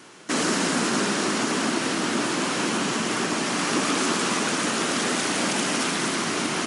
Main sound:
waves